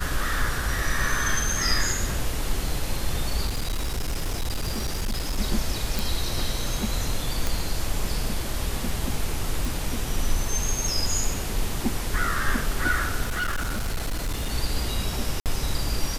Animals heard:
American Crow, Black-throated Green Warbler, Ovenbird, Winter Wren